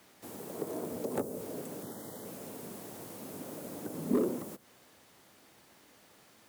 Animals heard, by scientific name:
Baetica ustulata